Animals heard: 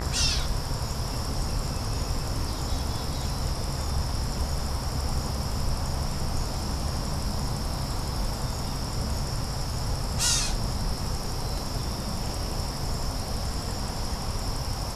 Cedar Waxwing, Gray Catbird